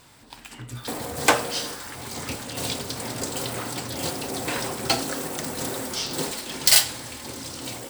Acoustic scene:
kitchen